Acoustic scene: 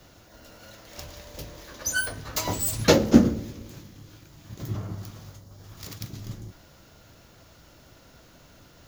elevator